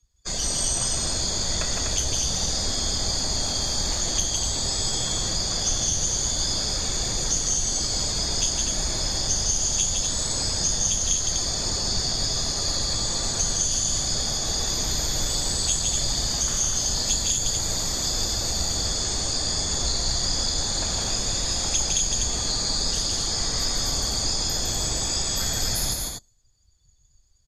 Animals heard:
Tawny-bellied Screech-Owl, unidentified bird